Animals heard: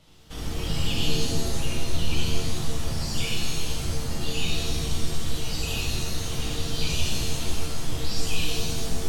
Hermit Thrush, Ovenbird, Red-eyed Vireo